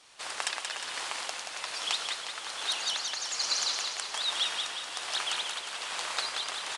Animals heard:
Chestnut-sided Warbler, Red-eyed Vireo